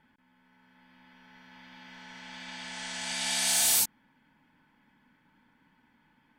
A cinamatic horror sound. Basically a reversed and sped-up gong.